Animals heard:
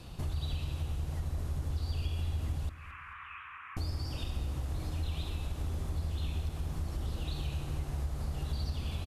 Red-eyed Vireo